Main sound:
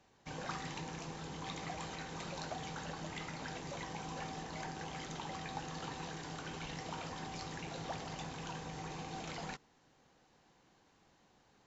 pump